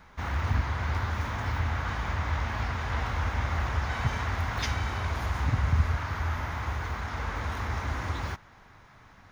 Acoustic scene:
park